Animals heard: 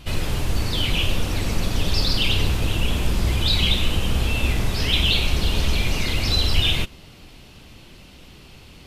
Ovenbird, Red-eyed Vireo, Rose-breasted Grosbeak